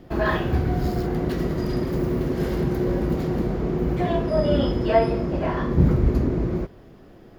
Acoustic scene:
subway